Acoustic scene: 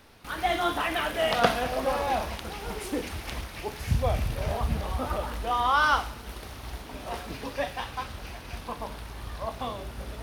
park